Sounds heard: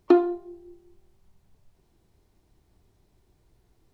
bowed string instrument, musical instrument, music